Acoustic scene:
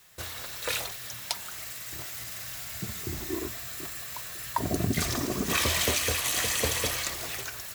kitchen